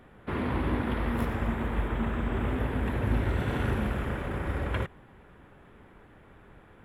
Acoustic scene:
street